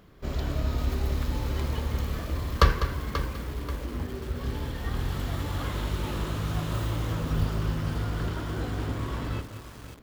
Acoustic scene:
residential area